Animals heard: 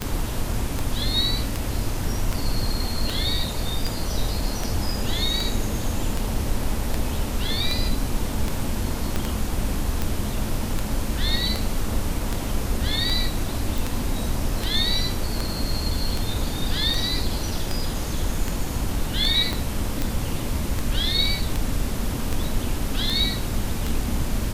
Hermit Thrush, Ovenbird, Red-eyed Vireo, Winter Wren